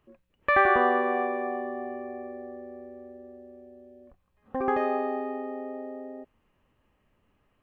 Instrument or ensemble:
electric guitar